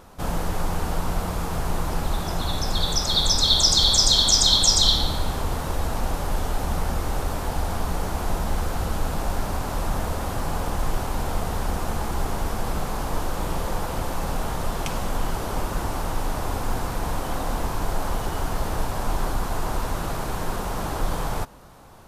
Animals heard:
Ovenbird